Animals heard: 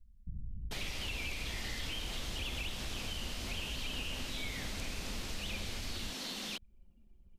Red-eyed Vireo, Rose-breasted Grosbeak